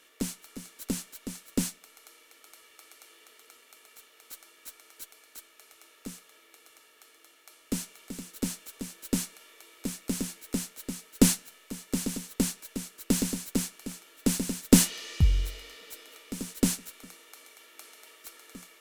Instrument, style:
drum kit, jazz